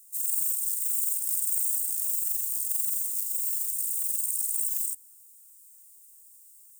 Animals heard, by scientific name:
Stauroderus scalaris